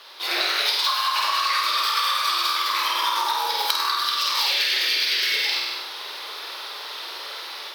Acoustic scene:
restroom